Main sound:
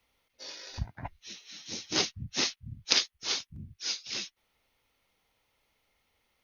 sniff